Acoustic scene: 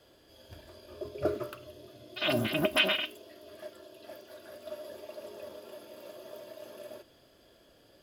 restroom